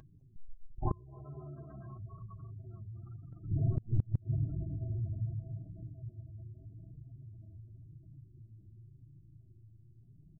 Deep sea monster
Going for a Deep Sea type groan.